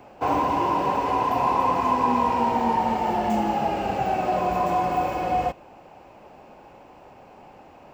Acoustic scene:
subway station